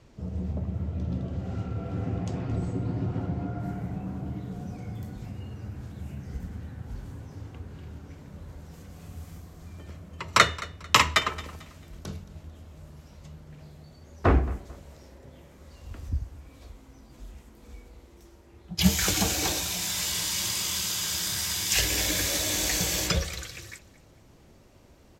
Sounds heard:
cutlery dishes, running water, wardrobe drawer open close